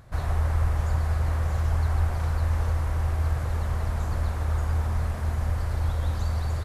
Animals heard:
American Goldfinch, Northern Cardinal